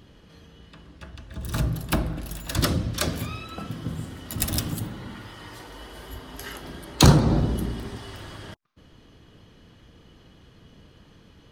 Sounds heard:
bell ringing, door open close, keychain